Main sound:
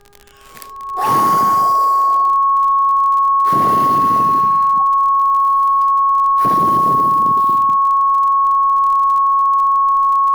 sigh